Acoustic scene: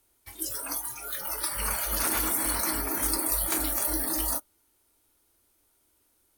kitchen